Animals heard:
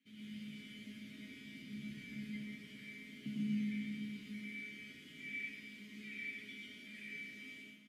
White-bellied Go-away-bird